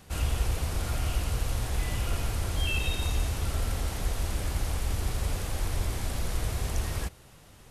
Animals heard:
Wood Thrush